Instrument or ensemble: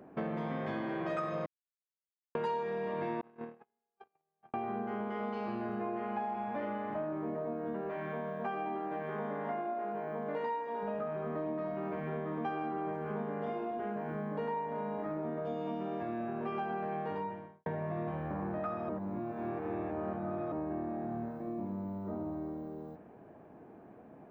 solo piano